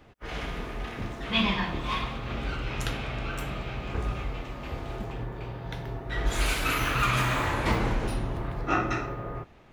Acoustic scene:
elevator